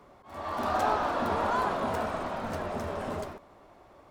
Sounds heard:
crowd, human group actions